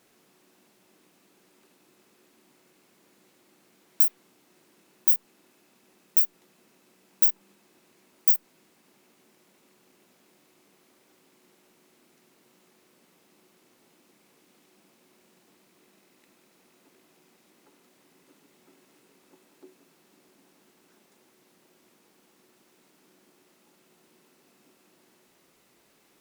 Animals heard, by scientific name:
Isophya pyrenaea